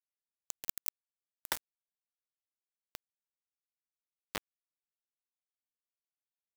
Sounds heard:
keychain, wardrobe drawer open close